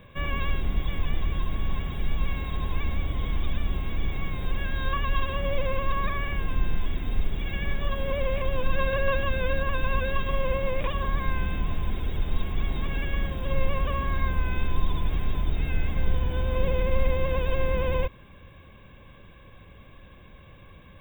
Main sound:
mosquito